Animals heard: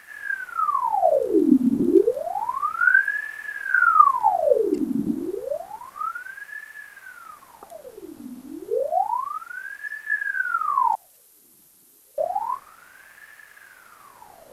House Finch